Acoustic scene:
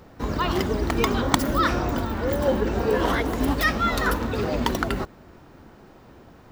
park